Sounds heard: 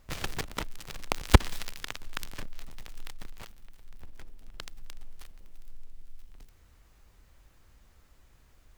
crackle